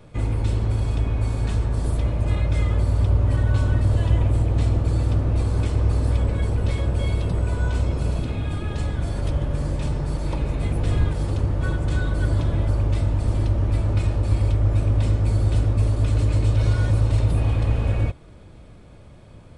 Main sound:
truck